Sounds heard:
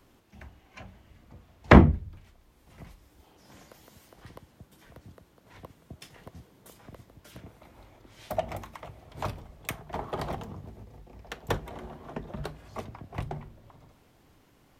footsteps, wardrobe drawer open close, window open close